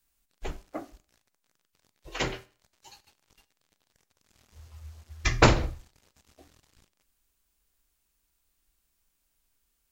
Door opens and close
A sound effect of a door opening and closing
Door-close, Door, Door-open